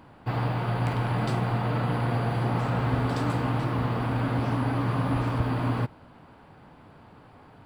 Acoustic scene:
elevator